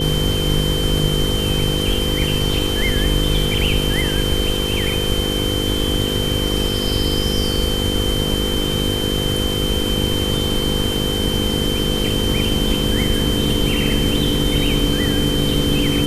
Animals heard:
Black-headed Grosbeak, Orange-crowned Warbler